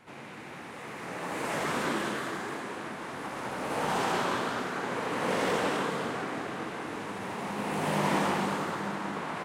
crossing cars drive past
crossing, cars drive past
Recording: Tascam HD-P2 and BEYERDYNAMIC MCE82;